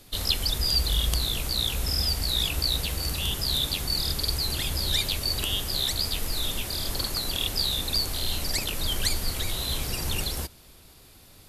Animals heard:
Eurasian Skylark